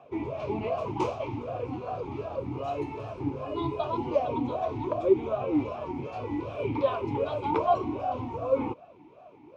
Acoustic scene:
restaurant